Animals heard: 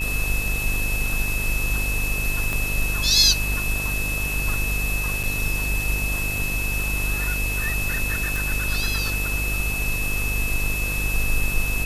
Erckel's Francolin, Hawaii Amakihi